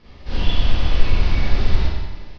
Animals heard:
Red-eyed Vireo